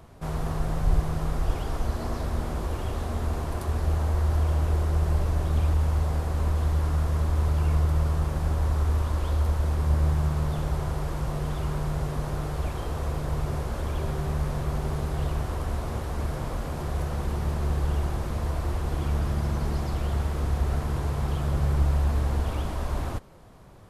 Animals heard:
Red-eyed Vireo